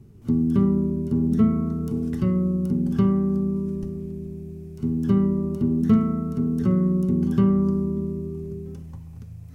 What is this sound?
I just recerded a few notes, don't even ask for permissions etc..! Just use it, if you think it's pleasant or usefull ;)
To record it i used a samson c03 usb condenser mic.